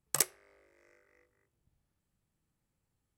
Recorded knifes blades sound.
blade, blades-sound, click, field-recording, glitch, high, knife, percussion, recording, shot, sound, vibration